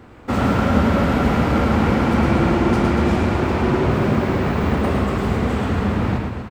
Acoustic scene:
subway station